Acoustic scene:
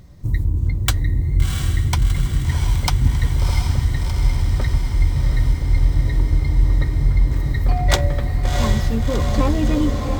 car